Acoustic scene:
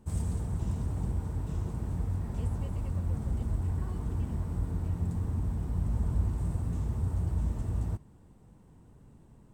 car